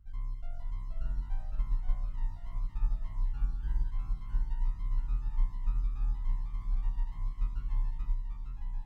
This is version 2 of Chiptune heavy sound melody loop. This version has a lighter and clear sound. It is also looped 3 times and its loopable.
Thank you for the effort.